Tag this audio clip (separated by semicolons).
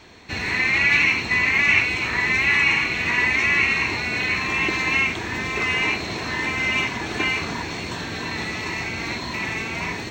beach; frogs; loud; Queensland; rainforest; strage